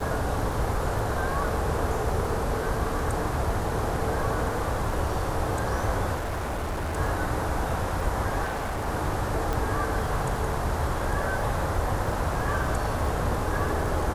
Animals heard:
Canada Goose